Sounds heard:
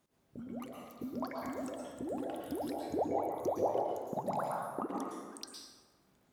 water, liquid